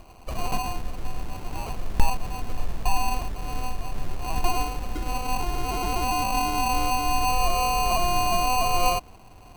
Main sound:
mosquito